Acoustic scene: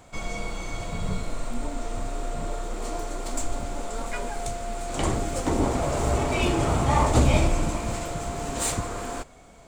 subway